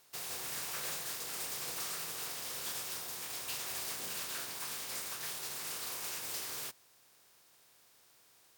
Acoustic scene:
restroom